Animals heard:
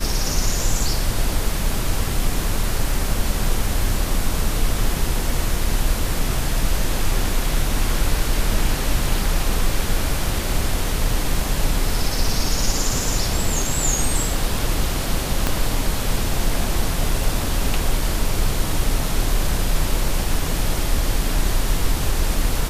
Black-and-white Warbler, Northern Parula